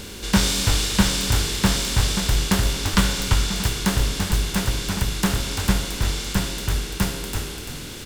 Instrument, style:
drum kit, rock